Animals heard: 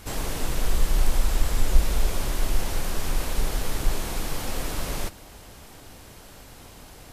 Golden-crowned Kinglet